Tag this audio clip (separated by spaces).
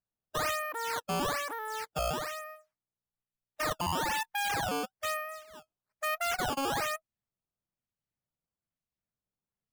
dry noodling physical-modelling-synthesis saxophone-emulation SoprSax windcontroller Yamaha-VL70-m